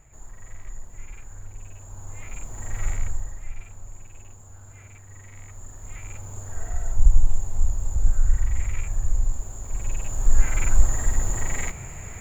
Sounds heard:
frog, wild animals, animal